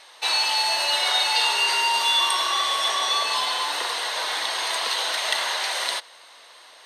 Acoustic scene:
subway station